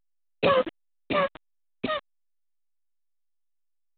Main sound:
cough